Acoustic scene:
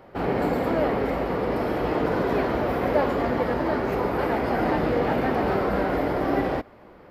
crowded indoor